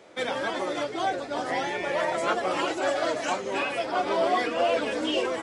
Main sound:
shout